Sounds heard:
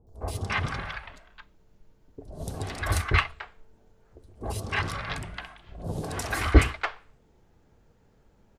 drawer open or close, domestic sounds and home sounds